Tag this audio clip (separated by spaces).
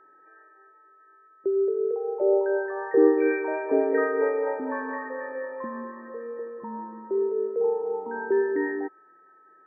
atmospheric fairytale synth